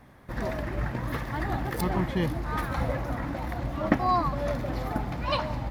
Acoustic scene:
park